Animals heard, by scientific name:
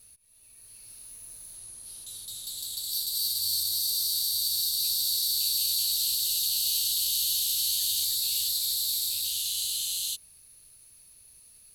Neocicada hieroglyphica